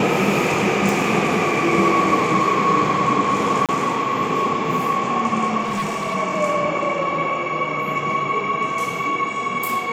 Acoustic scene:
subway station